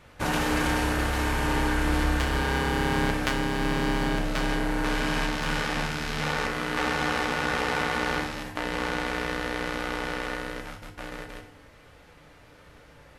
Sci-Fi - Effects - Interference, drone, noise 02
ambience, buzz, buzzing, charging, cinematic, circuits, drone, electricity, engine, field-recording, fuse, futuristic, hum, interface, interference, neon, noise, power, sci-fi, scifi, sfx, Sound-design, Sound-Effect, soundscape, space, spaceship, swoosh, transition, ui, whoosh